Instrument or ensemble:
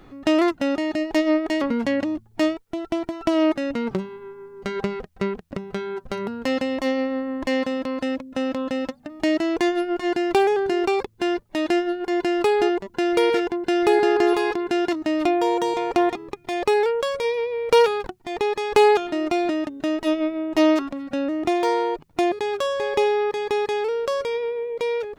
acoustic guitar